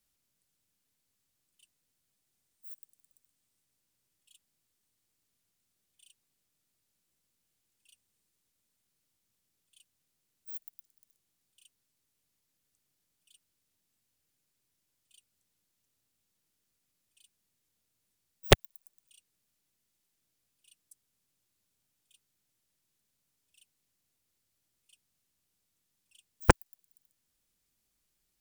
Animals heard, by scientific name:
Odontura maroccana